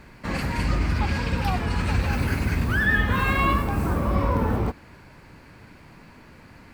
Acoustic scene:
park